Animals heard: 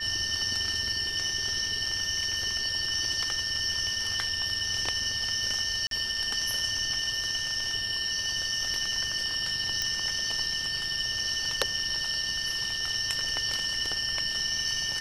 White-eared Ground-Sparrow